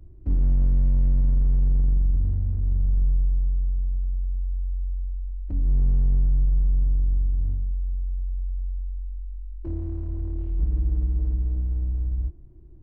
Bass Loop 1
Bass, deep, effect, frequency, fx, low, sound, sub, subwoofer, wave, woofer